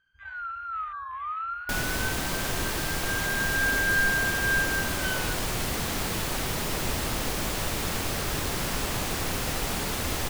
Emergency Ambulance Pass
An ambulance siren passing from left to right.
Ambulance, Alarm, Siren, Emergency